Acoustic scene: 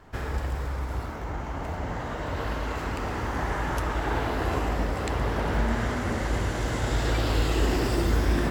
street